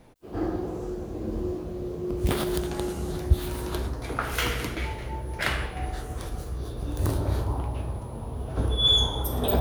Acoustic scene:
elevator